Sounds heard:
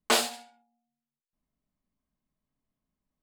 snare drum, drum, percussion, musical instrument, music